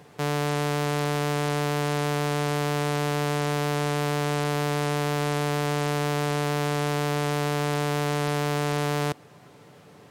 Transistor Organ Violin - D3
Sample of an old combo organ set to its "Violin" setting.
Recorded with a DI-Box and a RME Babyface using Cubase.
Have fun!
70s, analog, analogue, combo-organ, electric-organ, electronic-organ, raw, sample, string-emulation, strings, transistor-organ, vibrato, vintage